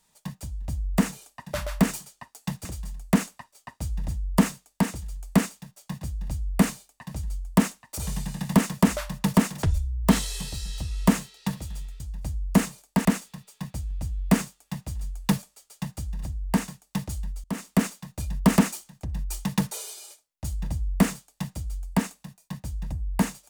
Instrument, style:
drum kit, latin